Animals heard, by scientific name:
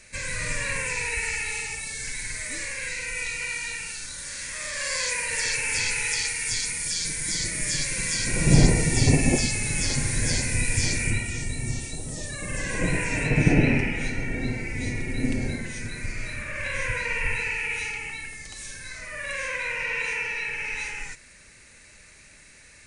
Adenomera diptyx, Physalaemus albonotatus